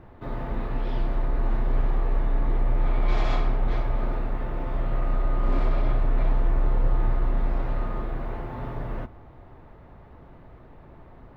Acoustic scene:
elevator